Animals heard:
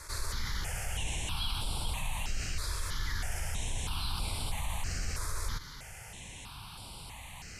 American Robin, Veery